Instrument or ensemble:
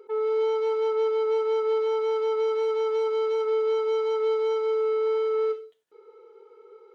baroque tenor recorder